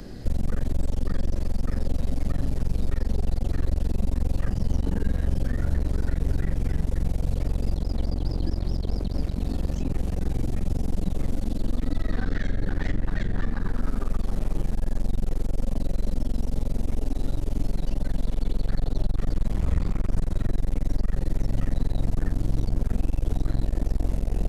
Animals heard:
Erckel's Francolin, Hawaii Amakihi